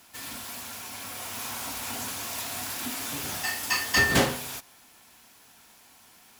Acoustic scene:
kitchen